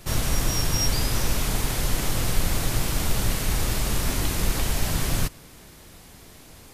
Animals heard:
Black-throated Green Warbler